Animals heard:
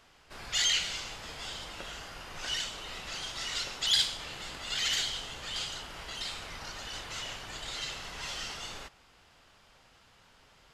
Crimson-fronted Parakeet